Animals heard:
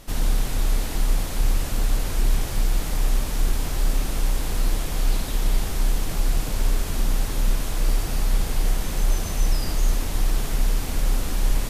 Black-throated Green Warbler, Purple Finch